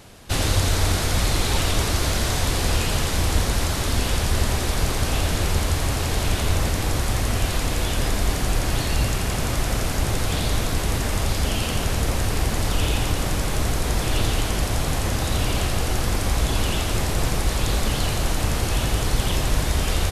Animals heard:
Red-eyed Vireo